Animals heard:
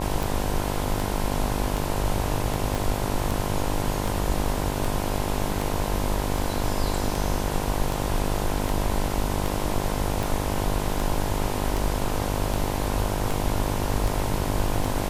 Black-throated Blue Warbler